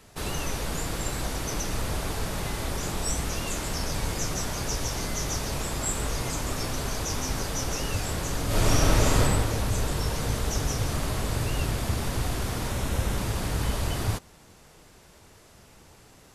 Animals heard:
Chestnut-capped Brushfinch